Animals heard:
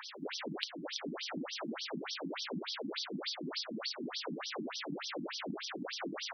Ovenbird